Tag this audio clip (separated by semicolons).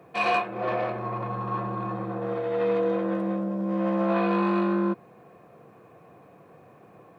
creak; moan; iron; gate; hinges; groan